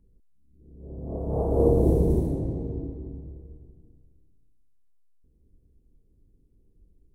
Epic whoosh
verby electronic whoosh sound uploaded by request
low, whoosh